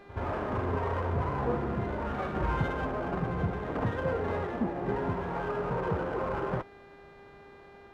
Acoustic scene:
crowded indoor